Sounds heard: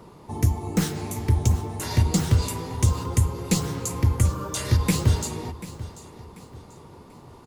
drum kit, percussion, musical instrument, music